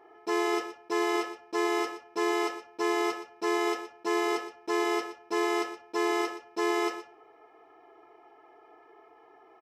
WW2 Siren
An attempt to emulate a German WW2 alarm.
alarm, car-alarm, claxon, german, loop, mono, request, siren, ww2